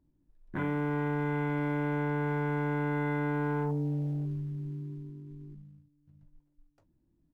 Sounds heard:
bowed string instrument, musical instrument, music